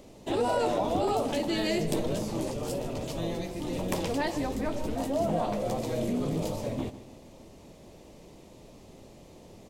Ambience diningroom
An ambiance from a dining room at my highschool.
diningroom, people, ambience